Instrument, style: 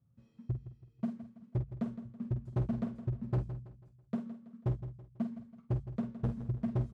drum kit, funk